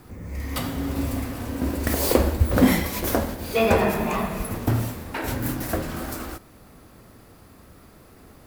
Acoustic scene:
elevator